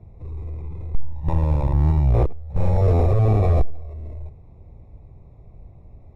The Complaining Corpse
Played around with some speech samples. Been leery of adding any kind of percussion to things but maybe someone can use a few seconds of this.
haunting, speech, distortion, ghost, disturbing, electronic, incomprehensible, paranormal